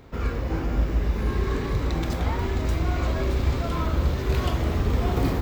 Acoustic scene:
residential area